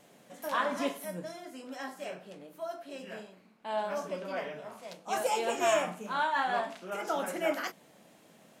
Sounds of Sunday afternoon Mahjong played by the local residents of a village near Shang Yu, Zhejiang Province, People's Republic of China. Money was definitely changing hands as the game progressed.
Sony PCM-D50